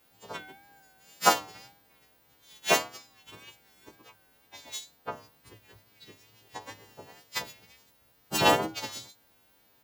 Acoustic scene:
kitchen